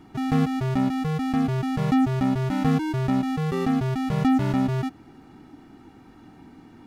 Simple fun beat for different projects.
Thank you for the effort.